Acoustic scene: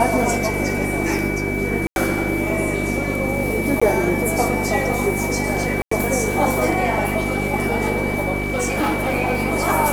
subway station